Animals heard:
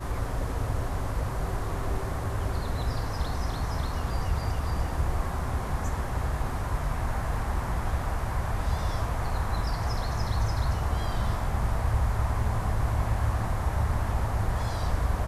American Goldfinch, Gray Catbird